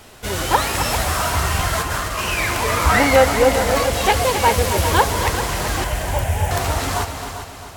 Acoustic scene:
park